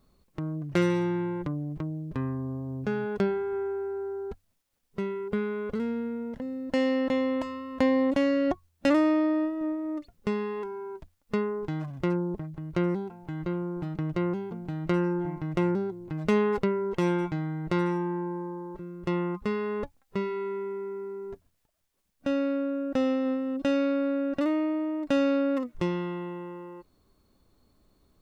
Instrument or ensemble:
acoustic guitar